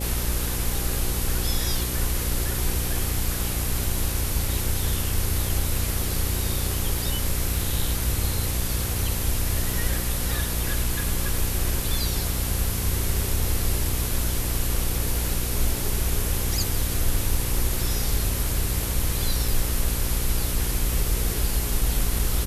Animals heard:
Erckel's Francolin, Hawaii Amakihi